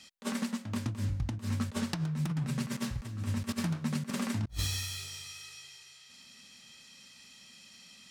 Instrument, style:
drum kit, hiphop